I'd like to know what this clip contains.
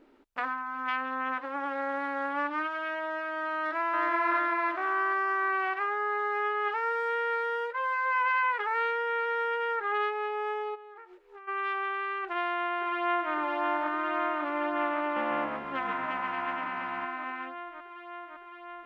Trumpet - B natural minor - bad-pitch
Part of the Good-sounds dataset of monophonic instrumental sounds.
instrument::trumpet
note::B
good-sounds-id::7448
mode::natural minor
Intentionally played as an example of bad-pitch
minor, trumpet, good-sounds, scale, neumann-U87, Bnatural